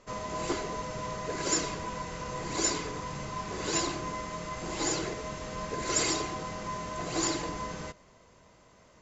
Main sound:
slide rail